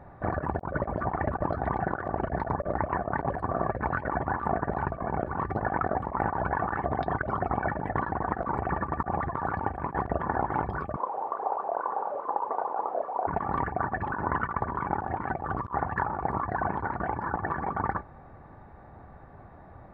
sink washbasin faucet hydrophone03
A hydrophone in a full washbasin, which is filled with water.
dribble, faucet, hydrophone, sink, underwater, washbasin, washbowl, water